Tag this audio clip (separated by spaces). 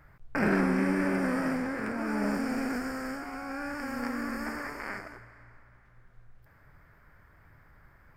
Creature Growl Horror Monster Scary Zombie